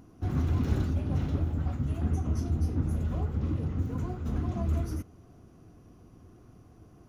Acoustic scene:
bus